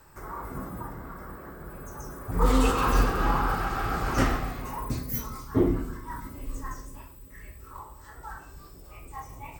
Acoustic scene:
elevator